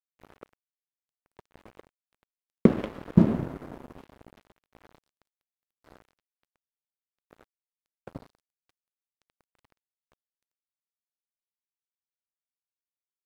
Distant Fireworks
New-Years Fireworks in the distance as heard from a place. Almost isolated safe for a car that drove by twice and one of my rabbits squeaking a few times. Individual bits might even pass for war-time atmosphere.
fire-works, fireworks, adpp, distant, fire-crackers, rockets, car, explosion